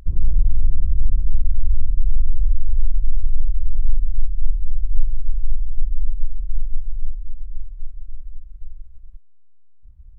A huge bomb dropping on it's designated target. Created with a the kicks in the Trance / techno kit on Korg M1 from the DLC, TriDirt, and FL Blood dist. Compressed with MDE-X.
atom, bomb, explosion, nuke